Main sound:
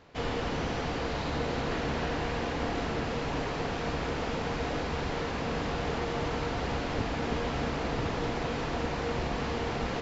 fan